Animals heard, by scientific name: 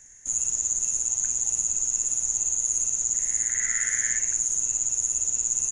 Leptodactylus podicipinus, Pithecopus azureus